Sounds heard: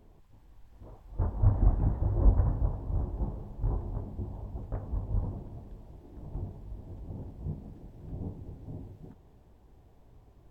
thunder, thunderstorm